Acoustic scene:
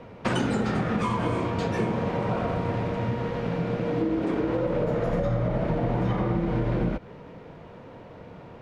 elevator